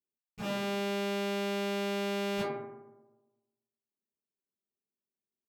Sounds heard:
alarm